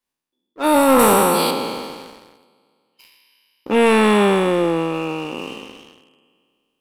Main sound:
sigh